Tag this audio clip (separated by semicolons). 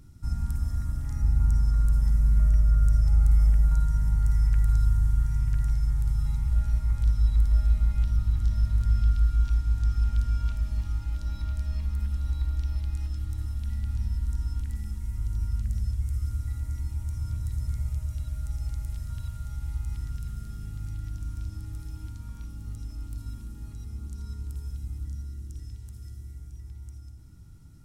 ambience; atmosphere; cinematic; electro; electronic; processed; sci-fi; synth